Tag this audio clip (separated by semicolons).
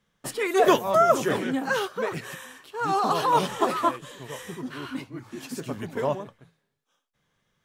spot; vocal